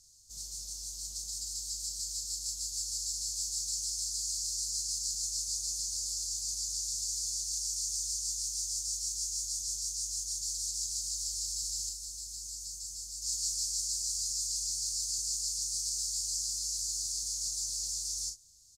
Crickets+sea-1
Recorded with Zoom H2N on a vacation on Cyprus.
Beach, Cyprus, Ocean, Sea, Waves, coast, field-recording, people, seaside, shore, water